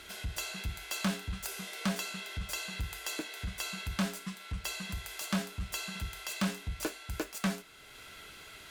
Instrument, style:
drum kit, latin